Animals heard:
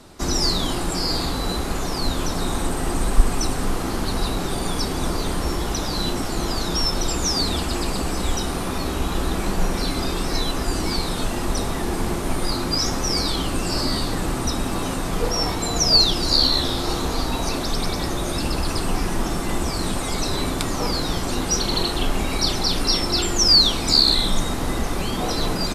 Rufous-collared Sparrow